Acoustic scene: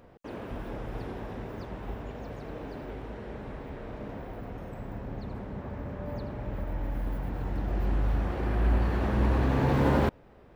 street